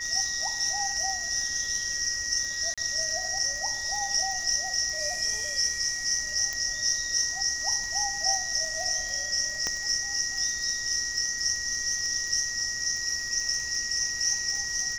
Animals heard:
Black-faced Antthrush, Fasciated Antshrike, Piratic Flycatcher, Pygmy Antwren, Ruddy Pigeon, White-throated Woodpecker